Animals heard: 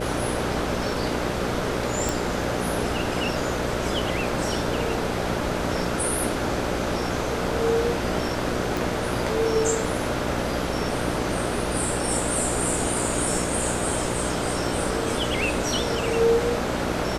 Buff-throated Saltator, White-eared Ground-Sparrow